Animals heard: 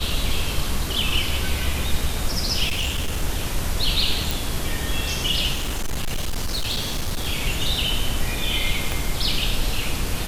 Red-eyed Vireo, Wood Thrush